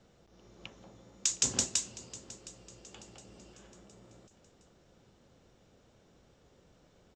Gas-stove
The sound of a gas stove spark catching